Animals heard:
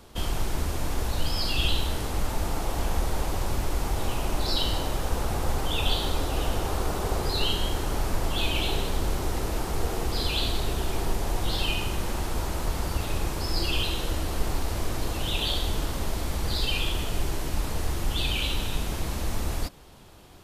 Red-eyed Vireo